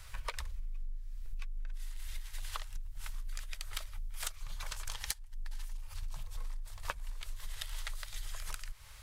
Opening and closing of glovebox in Ford Taurus with rummaging around